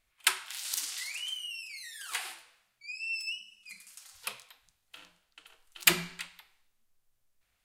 Opening and closing a door